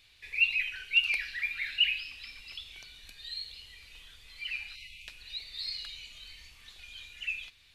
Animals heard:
Hawaii Akepa, Hawaii Amakihi, Red-billed Leiothrix